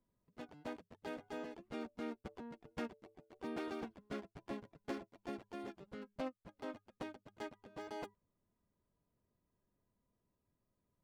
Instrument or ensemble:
acoustic guitar